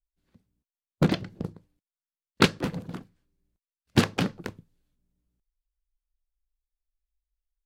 A small stack of books falling off a bench onto the floor. It's been recorded 4 different times in this file.